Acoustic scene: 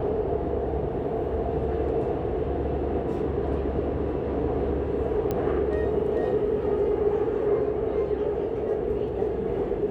subway